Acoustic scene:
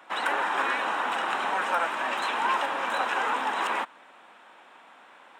park